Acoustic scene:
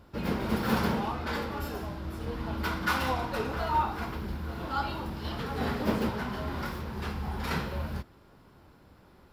restaurant